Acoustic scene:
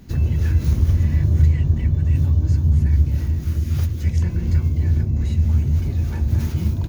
car